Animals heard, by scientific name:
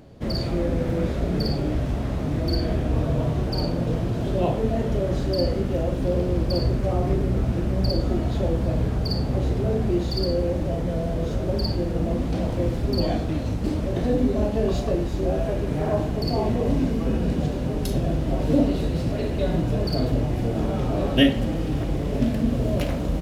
Acheta domesticus